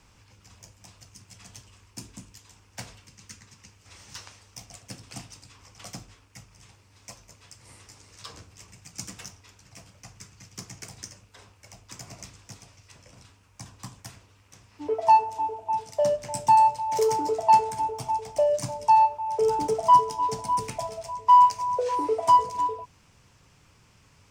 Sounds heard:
keyboard typing, phone ringing